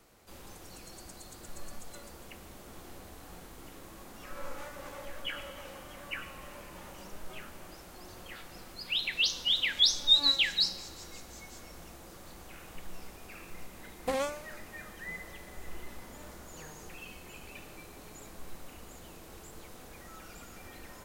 Fryers Forest Dawn long version
Recorded near Lake Haridas, Fryers Forest on 23rd February 2012.
cockatoo, forest, birds, atmos, fly, magpie, australia, insect, australian, field-recording, currawong